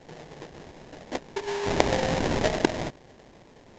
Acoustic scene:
elevator